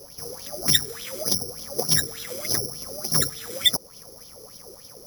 car windshield wipers seamless loop 1 fast
New car windshield wiping sounds. Fast variation. Seamless loop.
Recorded with Edirol R-1 & Sennheiser ME66.